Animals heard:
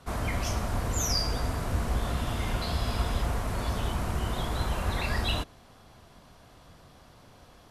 Gray Catbird, Red-winged Blackbird